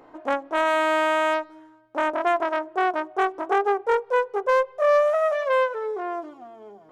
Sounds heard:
brass instrument, musical instrument, music